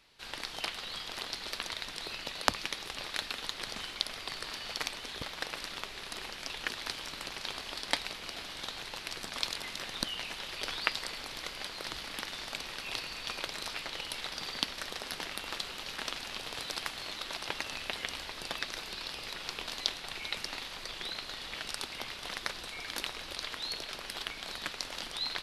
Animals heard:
Apapane, Iiwi